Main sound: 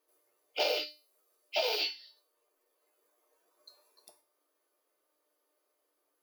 sniff